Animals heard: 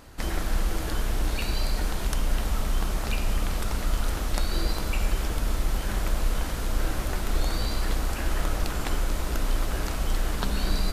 Hermit Thrush